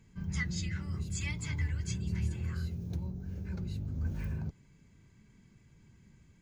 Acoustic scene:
car